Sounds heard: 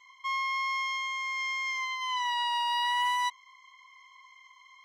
wind instrument and woodwind instrument, musical instrument, music